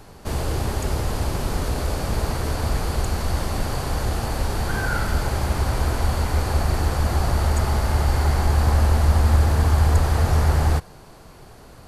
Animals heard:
American Crow